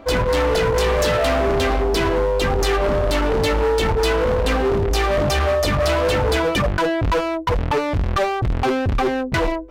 Nord keys 4 Bar 130 1 Minute
Nord Lead 2 - 2nd Dump
ambient, backdrop, background, bass, bleep, blip, dirty, electro, glitch, idm, melody, nord, resonant, rythm, soundscape, tonal